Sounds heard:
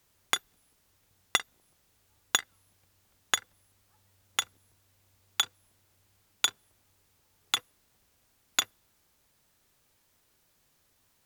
hammer, tools